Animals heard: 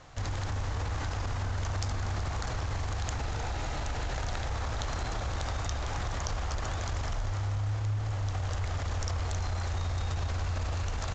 Black-capped Chickadee